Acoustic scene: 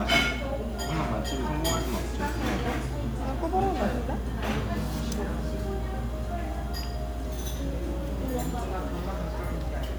restaurant